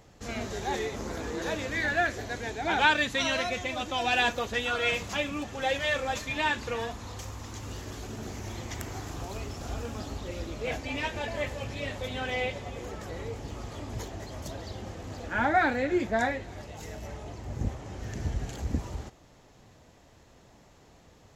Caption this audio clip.
Market in Montevideo
A short walk in a market place in Montevideo, Uruguay
simple recording device: Samsung Note 10 mic used
not high quality